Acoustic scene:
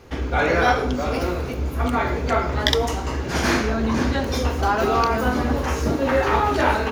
restaurant